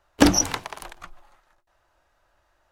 Breaking a single wooden barrel.